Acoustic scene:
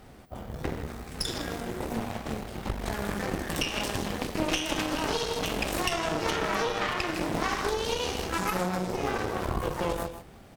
elevator